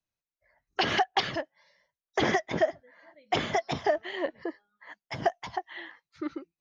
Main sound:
cough